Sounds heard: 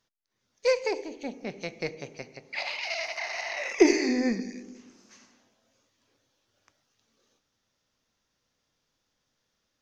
laughter, human voice